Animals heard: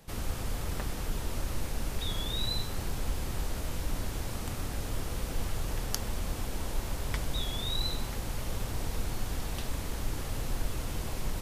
Eastern Wood pewee